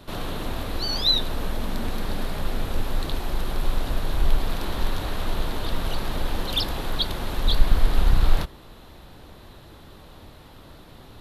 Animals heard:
Hawaii Amakihi, House Finch